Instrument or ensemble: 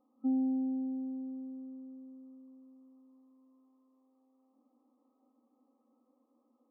piano